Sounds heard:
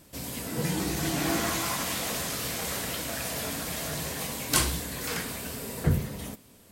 door open close, running water, toilet flushing